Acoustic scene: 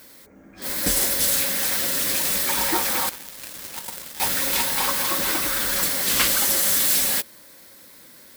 kitchen